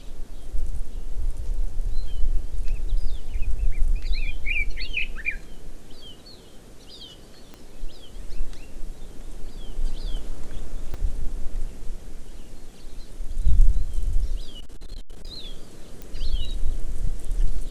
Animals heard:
Hawaii Amakihi, Red-billed Leiothrix